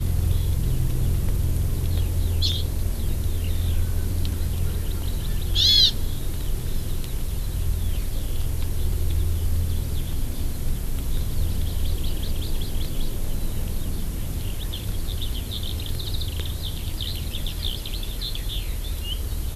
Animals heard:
Eurasian Skylark, Hawaii Amakihi